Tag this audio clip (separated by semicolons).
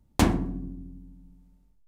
clang; hit; bang; metal; percussion; strike; impact; percussive; thunk; emptiness